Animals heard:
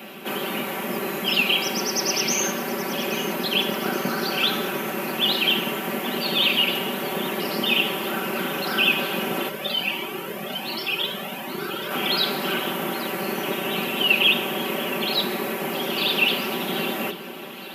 American Crow, Black-throated Blue Warbler, Eastern Wood pewee, Red-eyed Vireo